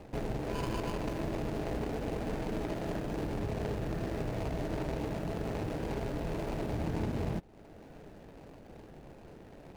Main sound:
fan